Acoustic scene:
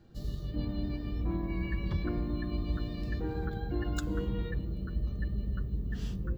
car